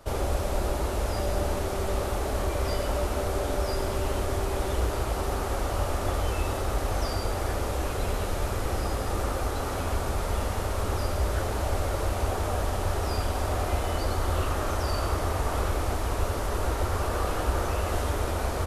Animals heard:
Red-winged Blackbird, Wood Thrush